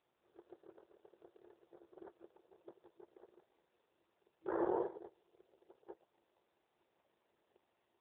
MGB at exhaust start drive shift
Recorded with the mic on the rear bumper of a 1974 MGB sportscar. Start, drive off, up through gears, steady state, and shut-off. Very throaty period correct exhaust note appropriate for British sports cars from the 30's through 80's. Recorded outside of car so would work best for driving follow shots, drive by's, or car entering/leaving a scene. Think of a fighter pilot driving up in his MG car to the airfield in Battle of Britain; yeah, that kind of scene!
british-sports-car, classic-car-exhaust, exhaust-sound, MG, MGA, MGB, MGTC